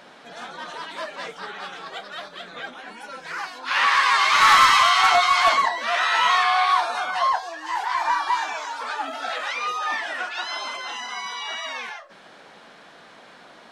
Party then screams
Third take - A group of people talking as if they were at a party or gathering - then something HORRIBLE happens. This was made for background audio for a play in Dallas. Recorded to a Dell Inspiron through Audigy soundcard, simple stereo mixer and two SM58 microphones